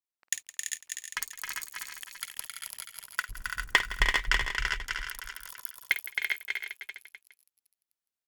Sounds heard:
crushing